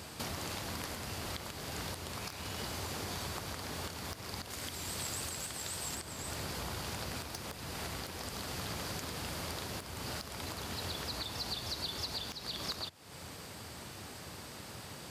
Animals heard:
Black-and-white Warbler, Ovenbird, Wood Thrush